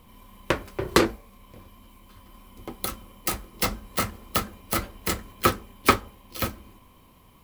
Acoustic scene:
kitchen